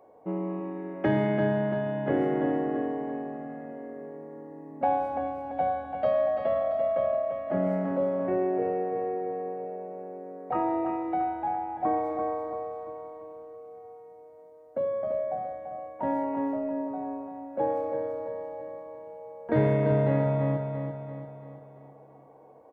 Piece of piano
piano, piece